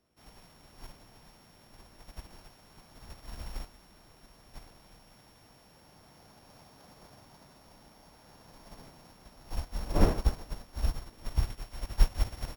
leaves-penyfridd
Ruined cottage, North Wales. A sycamore tree covers almost all of what used to be the yard, and the branches hang down to about head-height. Late spring, and the leaves are new. When the wind blows through them the whispering sound seems to surround you.